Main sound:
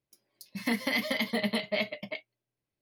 laughter